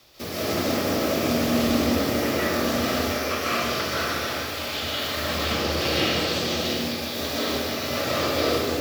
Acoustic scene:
restroom